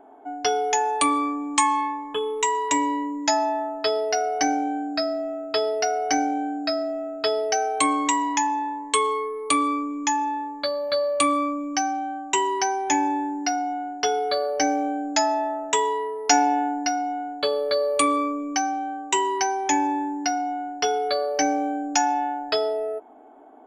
Music Box Playing Berceuse - J Brahms
antique, box, classical, hand-operated, historical, instrumental, jingle, mechanical, mechanical-instrument, mechanism, melancholic, melancholy, metallic, music, musical, musical-box, music-box, musicbox, old, sound-museum, wind-up